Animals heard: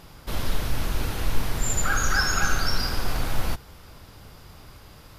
American Crow, Brown Creeper, Ovenbird